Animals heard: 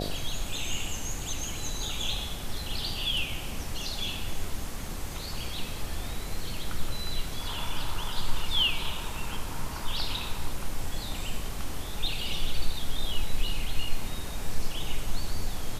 Black-and-white Warbler, Black-capped Chickadee, Eastern Wood pewee, Ovenbird, Red-eyed Vireo, Veery, Yellow-bellied Sapsucker